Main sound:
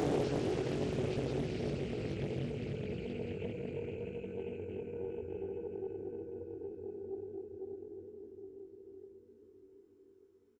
cough